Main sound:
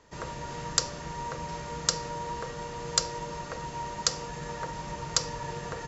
valve